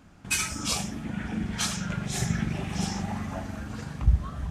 Registro de paisaje sonoro para el proyecto SIAS UAN en la ciudad de Palmira.
registro realizado como Toma No 06-ambiente 2 parque de los bomberos.
Registro realizado por Juan Carlos Floyd Llanos con un Iphone 6 entre las 11:30 am y 12:00m el dia 21 de noviembre de 2.019
06-ambiente, 2, No, Of, Paisaje, Palmira, Proyect, SIAS, Sonoro, Sounds, Soundscape, Toma